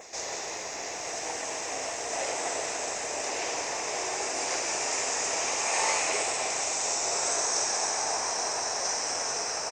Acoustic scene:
street